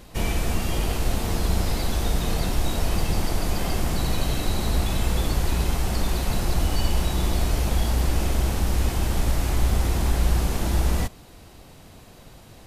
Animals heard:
Hermit Thrush, Red-breasted Nuthatch, Winter Wren